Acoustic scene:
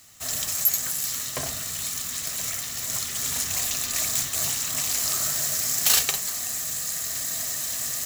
kitchen